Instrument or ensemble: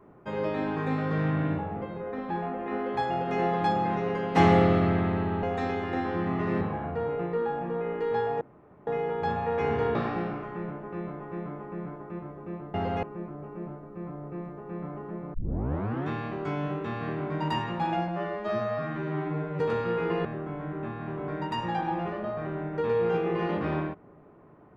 solo piano